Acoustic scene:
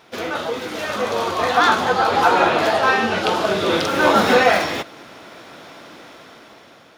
crowded indoor